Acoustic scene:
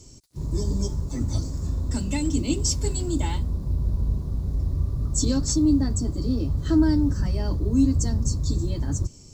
car